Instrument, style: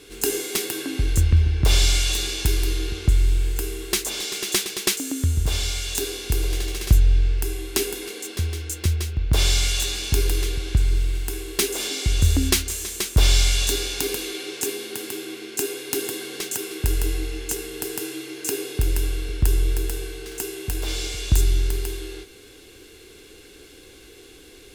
drum kit, jazz